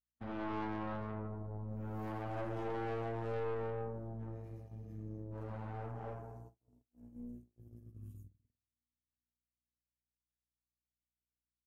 timp superball mallet 2
timpano (kettle drum) played with a superball mallet. starts with a low note, then rises about a semitone, then back down and bends some. sounds sort of like a giant horn in a big hall. (this is an acoustic recording, no effects have been added! the apparent reverb is from the drum itself, not the room)